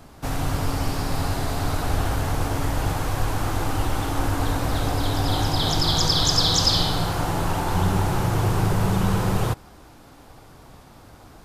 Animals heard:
Ovenbird, Pine Warbler, Red-eyed Vireo